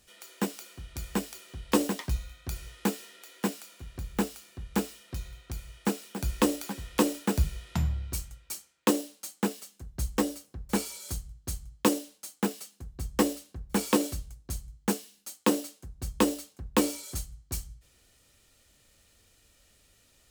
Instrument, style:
drum kit, funk